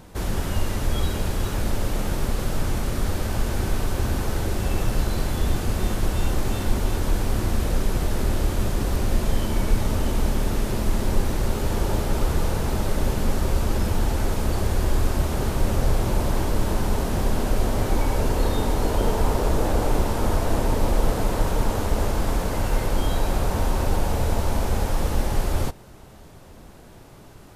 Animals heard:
Hermit Thrush, Red-breasted Nuthatch